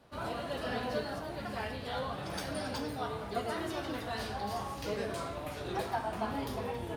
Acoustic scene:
restaurant